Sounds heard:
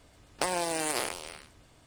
fart